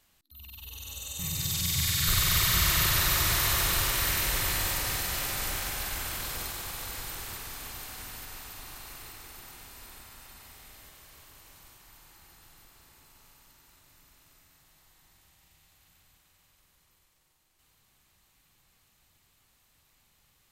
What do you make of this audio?
digifishmusic Eastern Whipbird 4X Slower airdigitize-rwrk
remix of "Eastern Whipbird 4X Slower" added by digifishmusic.
slow down, edit, delay, filter, digital reverb
robot, illbient, sky, space, soundtrack, air, score, ambience, effect, ambient, digital, sinister, reverb, abstract, sci-fi, soundesign, pad, cyborg, processed, crash, remix, electro, scary, astral, delay, fx, bird, film, alien, atmosphere